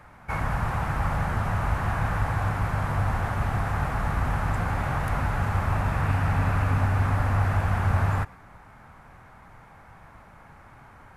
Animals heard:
Tufted Titmouse